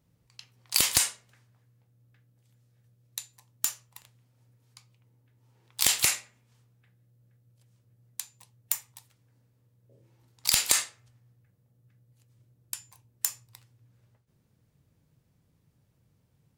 Gun racking back
Putting my Springfield Armory GI .45 1911 handgun into condition one.
pistol, load, condition-one, cock, racking, cocking, gun, 1911, handgun, loading